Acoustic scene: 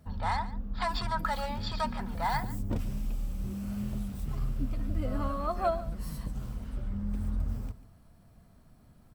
car